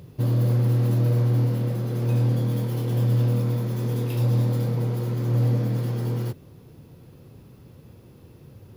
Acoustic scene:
restroom